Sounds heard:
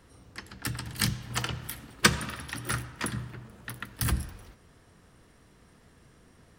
keychain